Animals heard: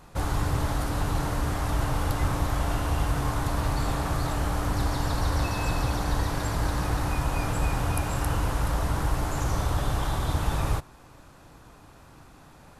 Black-capped Chickadee, Blue Jay, Tufted Titmouse